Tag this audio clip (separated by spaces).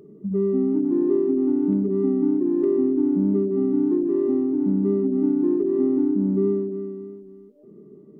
ambient backdrop rythm background glitch nord melody soundscape electro idm